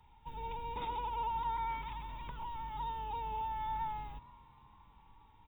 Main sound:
mosquito